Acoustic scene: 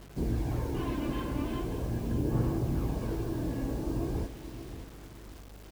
elevator